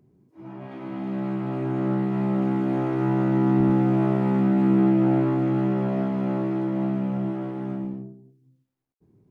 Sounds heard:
bowed string instrument, musical instrument, music